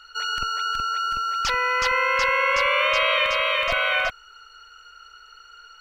Space1 phonesoundtouch Jan2012
These sounds were recorded through my phone with a free app called SoundTouch on my phone.
alien, delays, spacey, touch-phone-app